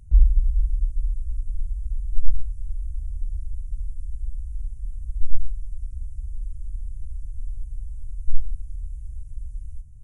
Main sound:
thunder